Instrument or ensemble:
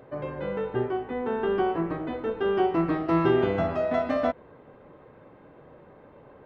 solo piano